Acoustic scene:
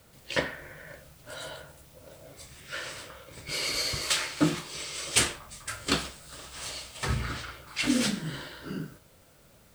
restroom